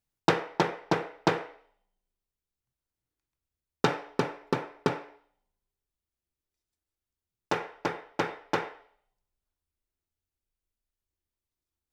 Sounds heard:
hammer, tools